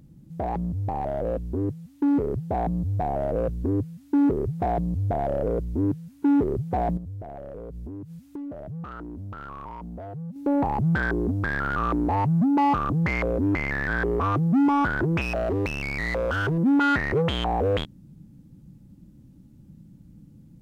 DemonSequence VCO SteinerFilter1
Dirty resonant varied sequence of a single VCO pulse tone through a Steiner low pass filter. The sequence is generated by a custom arduino based sequencer which generates pseudo-random control voltages and triggers. It's quite delightful.